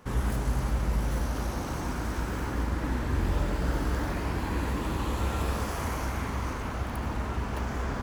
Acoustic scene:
street